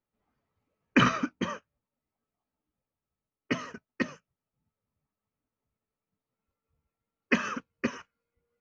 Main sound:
cough